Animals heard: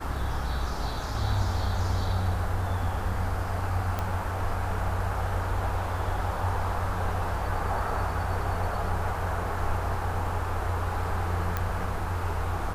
Blue Jay, Dark-eyed Junco, Ovenbird